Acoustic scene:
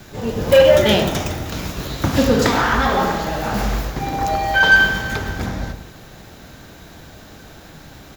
elevator